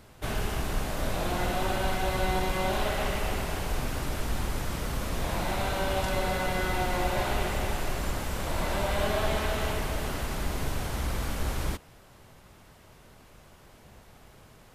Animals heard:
Golden-crowned Kinglet